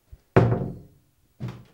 Door - Close 04
A door close
close, closing, door, doors, open, opening